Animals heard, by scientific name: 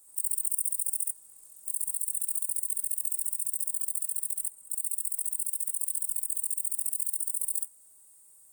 Tettigonia viridissima